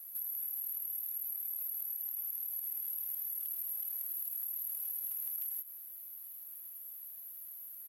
Mangled Tape Fodder (excerpt II: "Four, Four, Four, Four")
A short cassette improvisation, recorded Summer 2013 using two Sony hand-held cassette recorders and two circuit-bent Pioneer cassette recorders.
aeu, avant-garde-a-clue, fodder